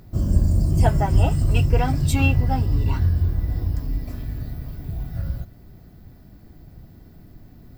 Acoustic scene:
car